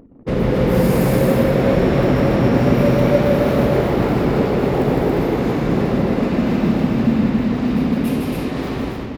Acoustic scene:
subway station